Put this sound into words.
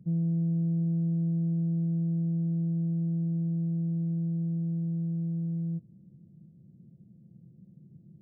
E (6th) string, on the 12th fret.